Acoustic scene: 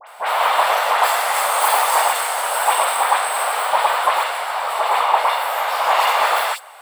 subway station